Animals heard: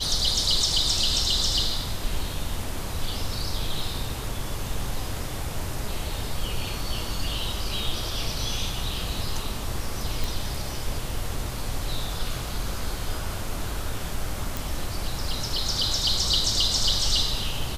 Black-throated Blue Warbler, Black-throated Green Warbler, Chestnut-sided Warbler, Mourning Warbler, Ovenbird, Red-eyed Vireo, Scarlet Tanager